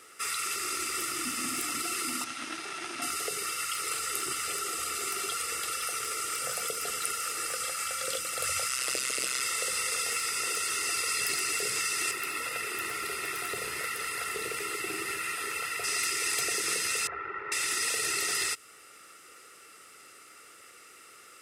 Tap water-20120409-212954
Tap water running with economizer, at different temperatures and pressures. Includes tube gurgling when turned off. Recorded with Tascam DR-40 internal mics Stereo X-Y.